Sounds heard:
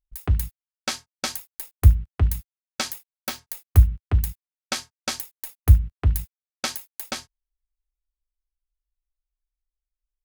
drum kit, percussion, musical instrument, music